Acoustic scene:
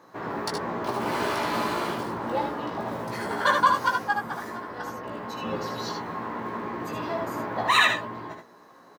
car